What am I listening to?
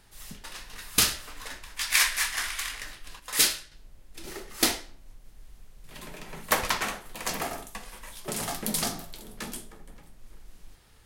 07-00 Atmosphere of workroom
atmosphere of workroom
atmosphere-of-workroom, CZ, Czech, Panska